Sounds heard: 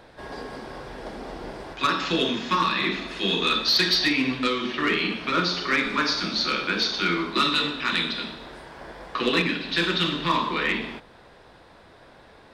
train, rail transport, vehicle